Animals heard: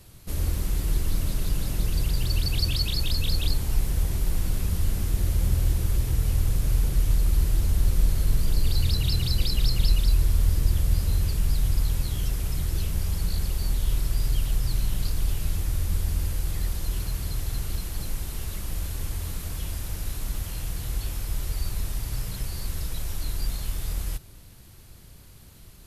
Eurasian Skylark, Hawaii Amakihi